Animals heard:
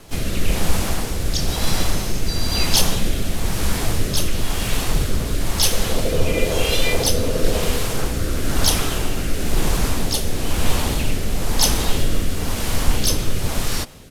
Black-throated Green Warbler, Hermit Thrush, Pileated Woodpecker, Red-eyed Vireo, Unknown Mammal